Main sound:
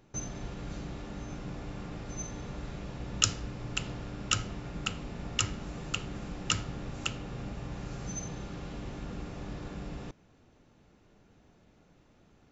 valve